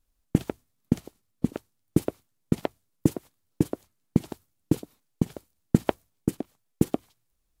footsteps low shoes
walking on a wooden floor wearing low-shoes (female).
Recording Tools MC-900-> ULN-2-> TC SK48.
feet, floor, Foley, footsteps, hardwood, low-shoe, parquet, shoes, step, steps, surface, walk, walking, wood